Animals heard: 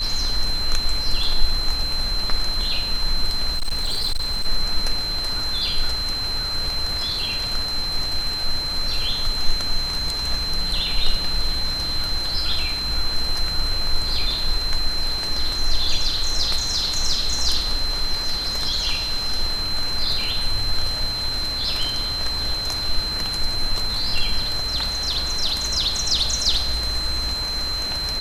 Black-and-white Warbler, Chestnut-sided Warbler, Ovenbird, Red-eyed Vireo